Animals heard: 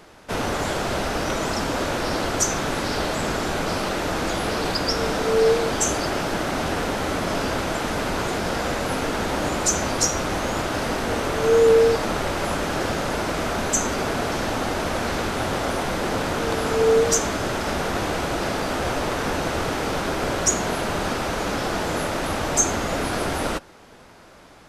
Rufous-capped Warbler